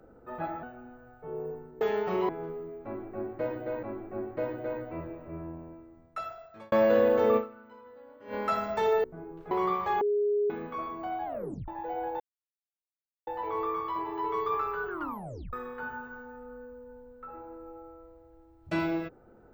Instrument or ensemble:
solo piano